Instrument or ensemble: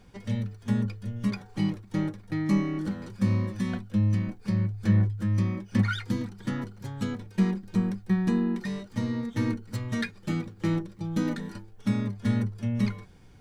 acoustic guitar